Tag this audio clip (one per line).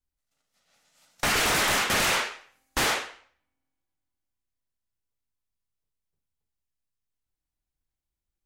shot
gun
burst
fire
single
loud